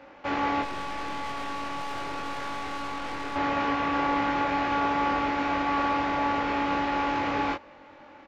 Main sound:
fan